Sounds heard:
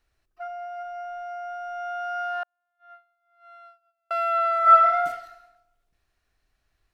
wind instrument and woodwind instrument, musical instrument, music